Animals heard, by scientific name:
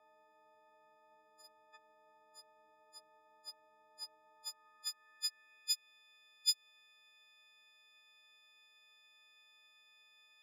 Eupholidoptera smyrnensis